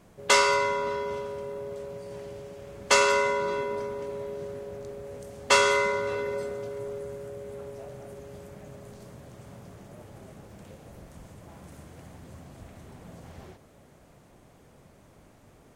bells SMP close
Bells of the small church of Sant Marti de Provençals (Barcelona). Recorded with MD Sony MZ-R30 & ECM-929LT microphone.
barcelona, bells